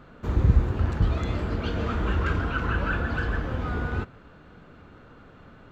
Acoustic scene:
park